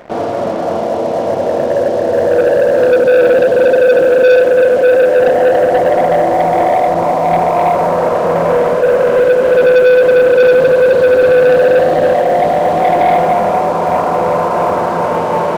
Granular drone with a low-pitched base and occasional higher pitches swells.
ambient, drone, granular